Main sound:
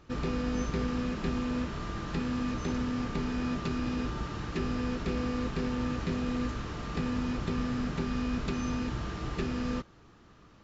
slide rail